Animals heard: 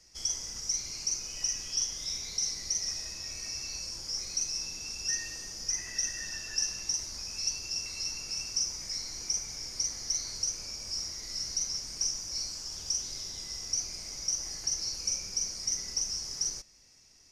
Black-faced Antthrush, Dusky-capped Greenlet, Dusky-throated Antshrike, Hauxwell's Thrush